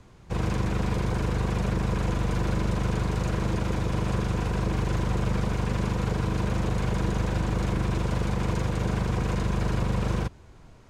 idle mitsubishi canter lorry truck in traffic jam
Mitsubishi Canter - medium lorry truck idle engine in Moscow traffic
automobile, car, engine, idle, lorry, Moscow, motor, Russia, truck, vehicle